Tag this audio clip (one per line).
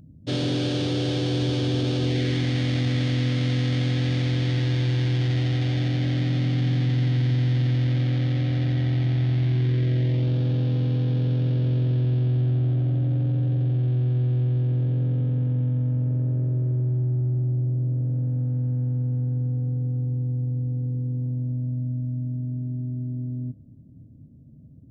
chords
distorted
distorted-guitar
distortion
guitar
guitar-chords
rhythm
rhythm-guitar